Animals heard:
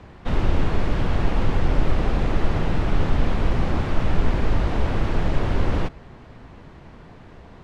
Hermit Thrush